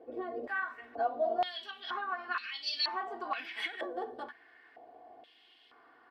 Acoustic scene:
cafe